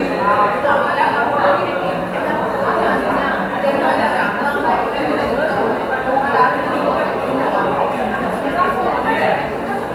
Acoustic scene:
cafe